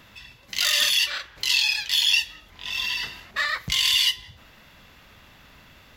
Black Cockatoo (Calyptorhynchus banksii)
Several sounds of a black cockatoo. Recorded with mobile phone.